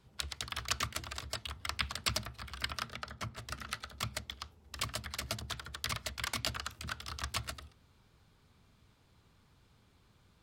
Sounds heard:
keyboard typing